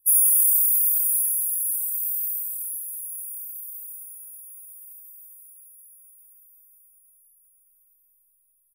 ss-purity crash
A high ringing percussion accent - very electronic
crash, electronic